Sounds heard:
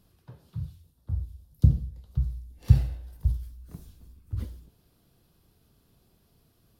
footsteps